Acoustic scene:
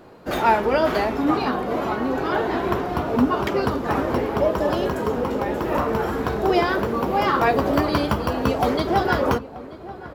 restaurant